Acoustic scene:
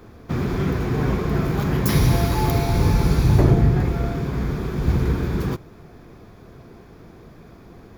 subway